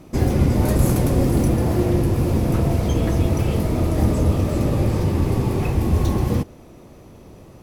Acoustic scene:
subway station